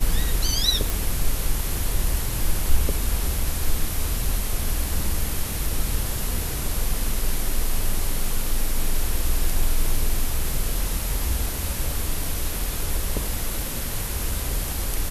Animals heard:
Hawaii Amakihi